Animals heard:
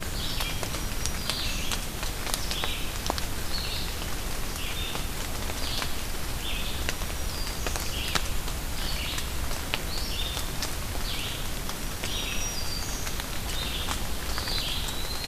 Black-throated Green Warbler, Eastern Wood pewee, Red-eyed Vireo